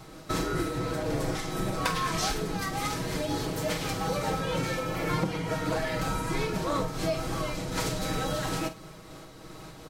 McDonalds Restaurant at Counter (UK)
Recorded activity at a UK McDonalds restaurant counter (why not) using a Zoom H2, edited on Cool Edit Pro, 19th July 2014
Ambiance, Public, People